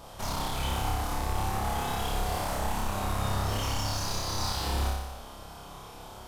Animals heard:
Black-capped Chickadee, Chestnut-sided Warbler, Eastern Wood pewee, Red-eyed Vireo